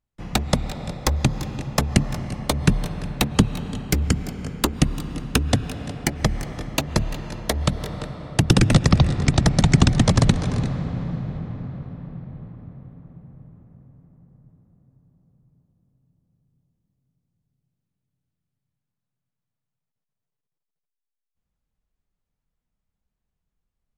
Wood percussion
percussion, percussive, wood